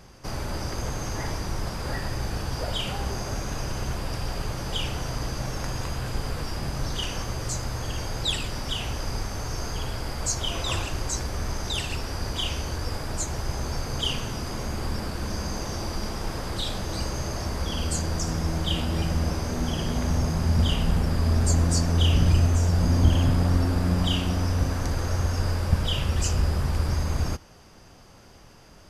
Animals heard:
Boat-billed Flycatcher, Rufous-capped Warbler